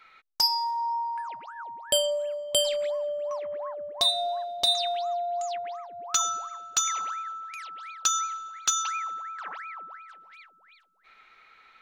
Sad-bells-1-Tanya v
Bells, electronic, for-animation, sound